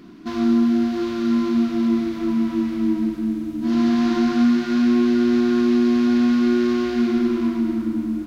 Dartmouth Noon Whistle
This a recording that I made in 1984 of the Noon Whistle at Dartmouth College, Hanover, NH. It was originally recorded to audio cassette using a JVC Boom Box (with built-in microphones).
dartmouth-college, ambient, field-recording, steam-whistle